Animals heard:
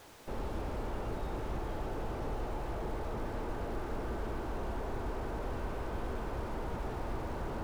Hermit Thrush